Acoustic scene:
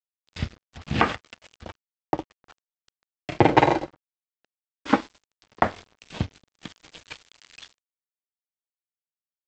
kitchen